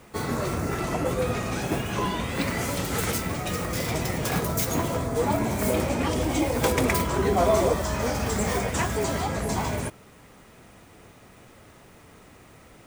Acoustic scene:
crowded indoor